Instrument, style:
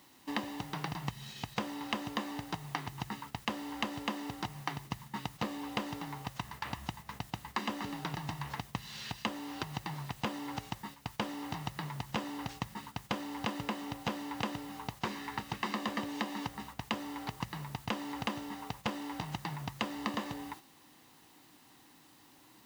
drum kit, rock